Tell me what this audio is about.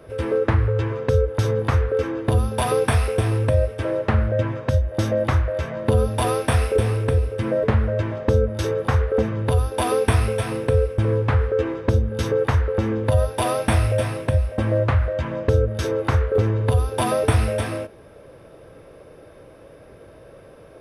Solomon house loop.
Synths:Ableton live,Silenth1,kontakt.